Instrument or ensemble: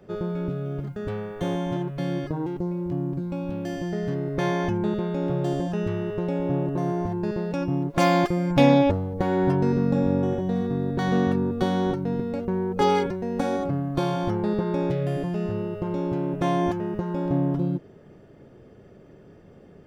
acoustic guitar